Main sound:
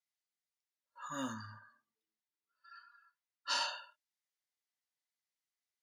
sigh